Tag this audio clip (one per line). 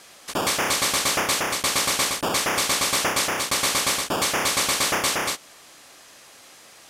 8bit
videogame
glitch
gameboy
cheap
drumloops
chiptunes
nanoloop